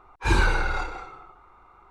A powerful low pitched voice sound effect useful for large creatures, such as orcs, to make your game a more immersive experience. The sound is great for attacking, idling, dying, screaming brutes, who are standing in your way of justice.
arcade, brute, deep, fantasy, game, gamedev, gamedeveloping, games, gaming, indiedev, indiegamedev, low-pitch, male, monster, Orc, RPG, sfx, Speak, Talk, troll, videogame, videogames, vocal, voice, Voices